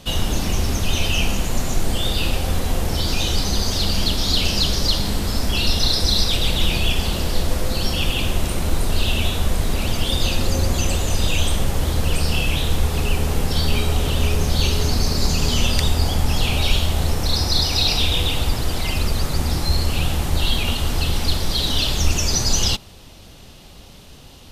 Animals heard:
American Robin, Black-and-white Warbler, Blackburnian Warbler, Chestnut-sided Warbler, Common Yellowthroat, Mourning Warbler, Ovenbird, Red-eyed Vireo